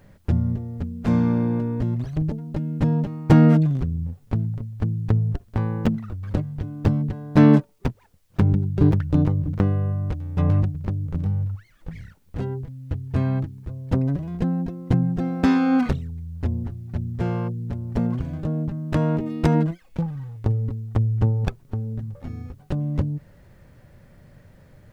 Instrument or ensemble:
acoustic guitar